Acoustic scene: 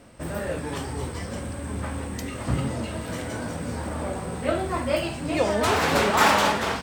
restaurant